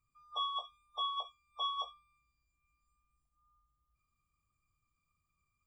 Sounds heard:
bus, alarm, motor vehicle (road), vehicle